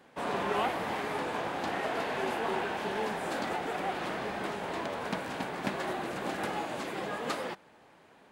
In the crowd while a mexican wave goes around at a cricket match.
cheering, cricket, wave, crowd, mexican